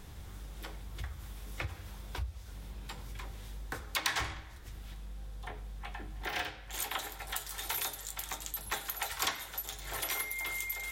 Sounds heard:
door open close, footsteps, keychain, phone ringing